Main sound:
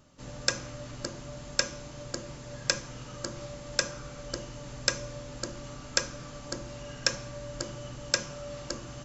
valve